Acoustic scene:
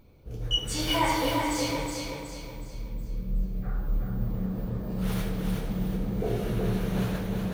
elevator